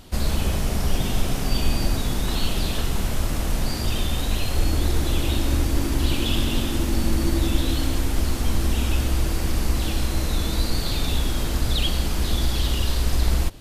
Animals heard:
Black-throated Green Warbler, Eastern Wood pewee, Ovenbird, Red-eyed Vireo